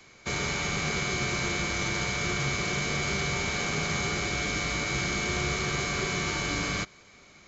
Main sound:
pump